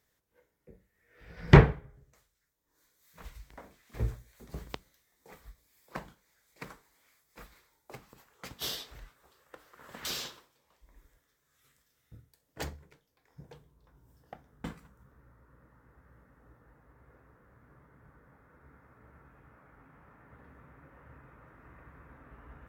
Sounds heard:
footsteps, wardrobe drawer open close, window open close